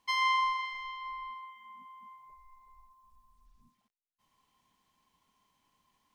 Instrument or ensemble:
harpsichord